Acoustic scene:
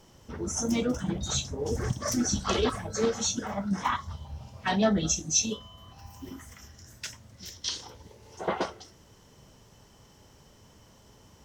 bus